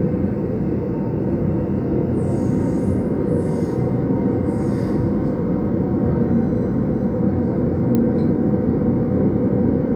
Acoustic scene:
subway